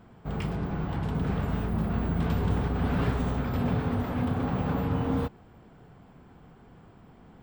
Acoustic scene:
bus